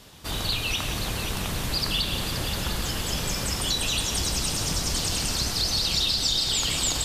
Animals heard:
Black-and-white Warbler, Mourning Warbler, Red-eyed Vireo, Tennessee Warbler, Yellow-rumped Warbler